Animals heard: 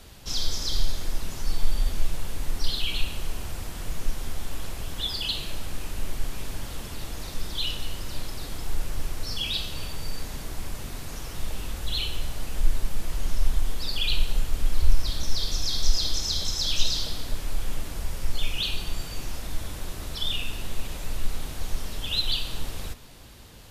Black-capped Chickadee, Black-throated Green Warbler, Ovenbird, Red-eyed Vireo